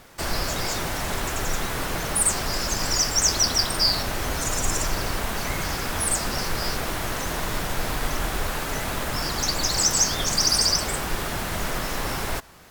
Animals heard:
Dusky Flycatcher, Green-tailed Towhee, Mountain Chickadee, Mountain Quail